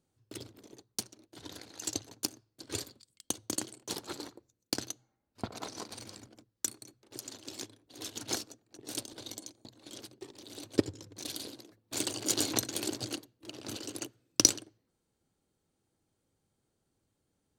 Big box of lego bricks being mixed around by hand. Microphone: Rode NTG-2. Recording device: Zoom H6.
toys-noise, clicking, play, clack, noise, clicks, sound, click, toys, legos